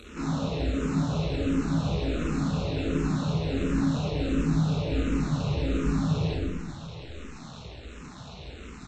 Electric Kettle Boiling
An electric kettle full of water boiling, turning itself off, then cooling.